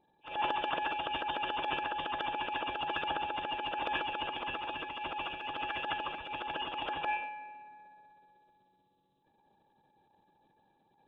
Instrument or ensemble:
dan tranh